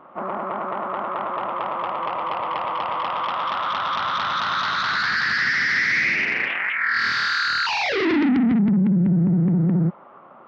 Recorded my guitar amp. Used a analogue delay pedal to create the sound.